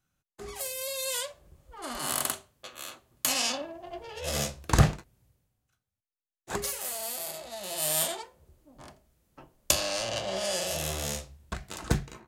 Door Creak
Stereo recording of an old armoire door's wood creaking. It was captured in an untreated location so it's a little bit roomy.
Zoom H6 with an XY capsule
door, close, wood-creak, old, wooden, rusty, open, spooky, squeak, wood, cupboard, creak, armoire